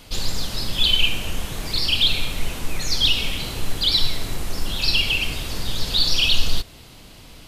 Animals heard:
Chestnut-sided Warbler, Ovenbird, Red-eyed Vireo